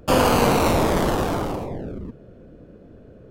SFX Explosion 08
retro video-game 8-bit explosion
explosion, 8-bit